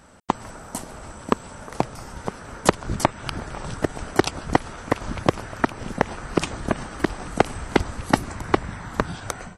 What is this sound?
Running at night
The hurried steps of
sneakers against sidewalk pavement
in the darker hours.
pavement, motion, footsteps